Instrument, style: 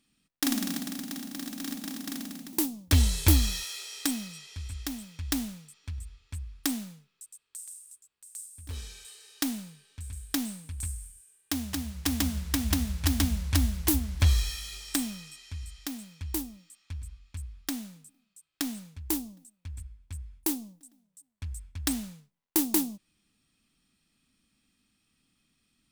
drum kit, rock